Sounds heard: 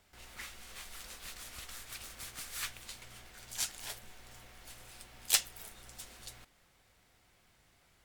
domestic sounds and home sounds